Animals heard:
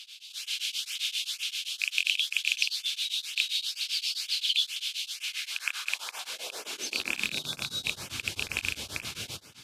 Mountain Chickadee, Western Tanager, Yellow-rumped Warbler